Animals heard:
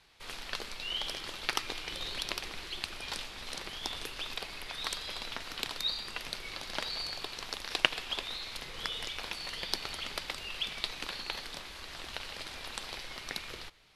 Iiwi